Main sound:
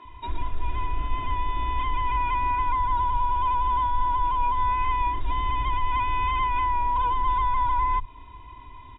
mosquito